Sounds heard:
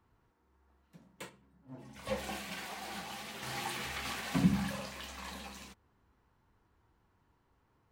running water, toilet flushing